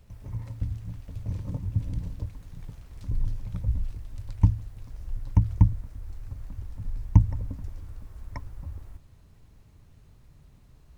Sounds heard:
wind